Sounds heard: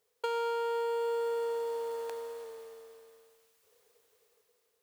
acoustic guitar, guitar, plucked string instrument, musical instrument, music